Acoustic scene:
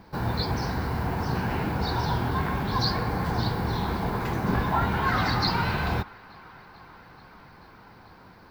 residential area